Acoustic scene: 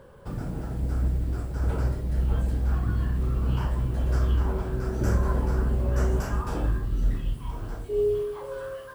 elevator